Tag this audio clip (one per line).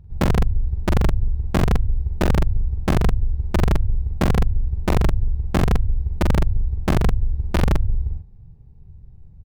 heart
heartbeat
body